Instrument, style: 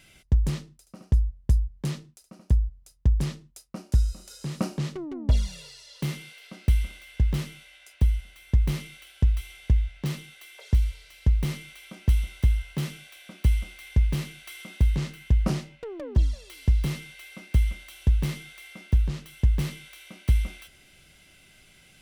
drum kit, rock